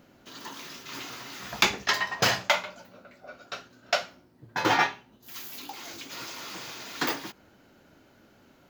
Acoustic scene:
kitchen